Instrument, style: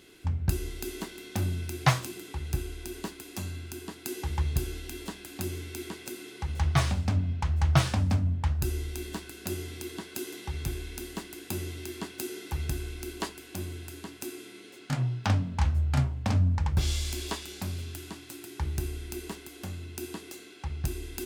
drum kit, latin